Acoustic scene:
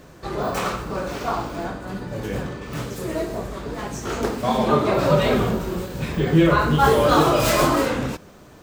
cafe